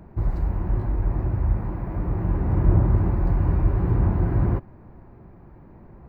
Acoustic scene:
car